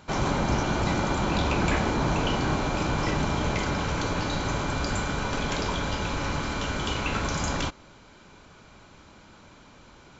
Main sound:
pump